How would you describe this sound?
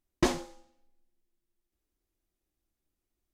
Ludwig Snare Drum Rim Shot
Drum, Ludwig, Rim, Shot, Snare